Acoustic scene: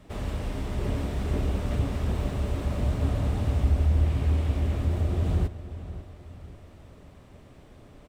bus